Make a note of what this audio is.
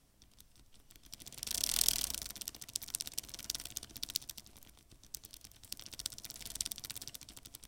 bike-chain
Close-miked recording of a bicycle chain. Recorded in mono with an AKG C1000s.